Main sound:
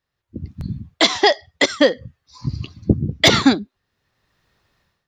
cough